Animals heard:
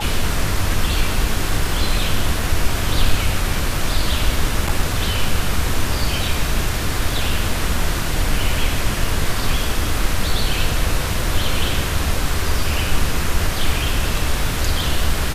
Red-eyed Vireo